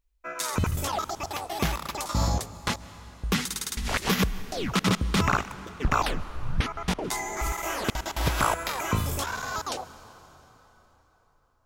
weird sounds with my voice.